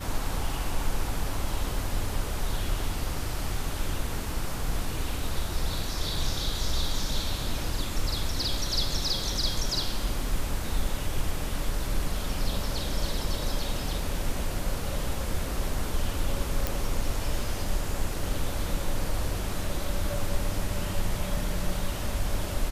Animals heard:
Ovenbird